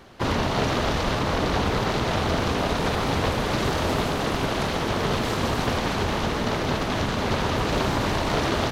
A combination of wind and water sounds to simulate a storm at sea
ocean, sea